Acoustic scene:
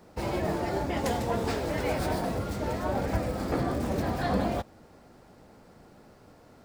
crowded indoor